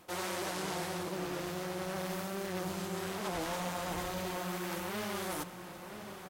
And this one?
drone DJI
DJI quadrotore drone flying with variations around the microphone.
Recorded with Schoeps MS, reduced to LR stereo
recorded on Sounddevice 633
France, 2021
DJI, drone, field-recording